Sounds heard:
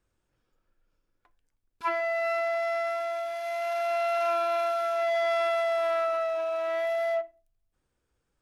wind instrument and woodwind instrument, musical instrument, music